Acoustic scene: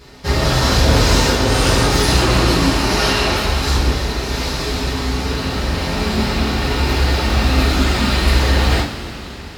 street